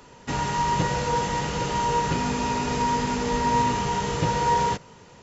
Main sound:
slide rail